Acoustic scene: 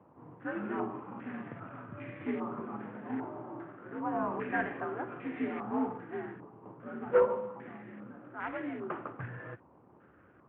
restaurant